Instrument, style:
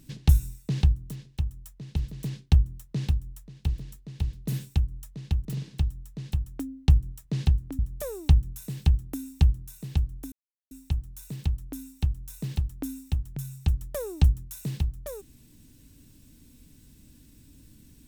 drum kit, afrocuban